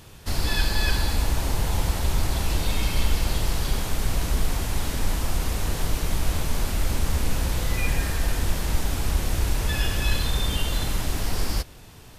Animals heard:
Blue Jay, Ovenbird, Pine Warbler, Wood Thrush